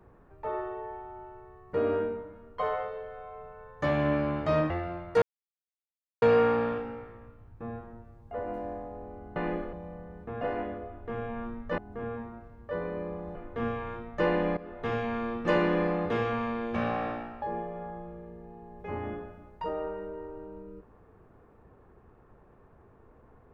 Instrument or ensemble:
solo piano